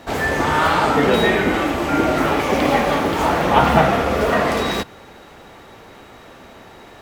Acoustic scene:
subway station